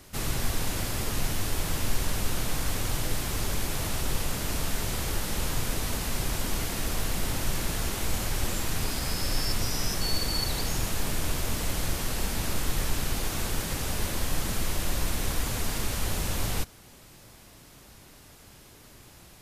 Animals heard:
Black-throated Green Warbler, Blackburnian Warbler